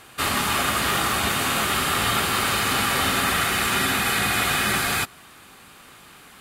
FX Bathroom Toilet WaterFlushing
Toilet, Water flushing.
flushing, water, toilet, bathroom